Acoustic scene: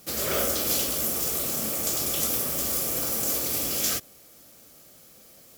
restroom